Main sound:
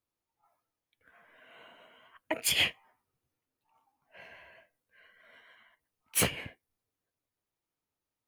sneeze